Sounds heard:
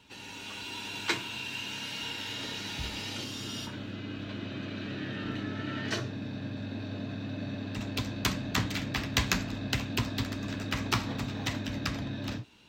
coffee machine, keyboard typing